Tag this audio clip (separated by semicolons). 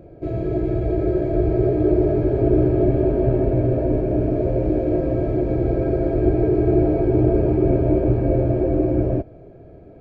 Ambient; Drone; Soundscape; Space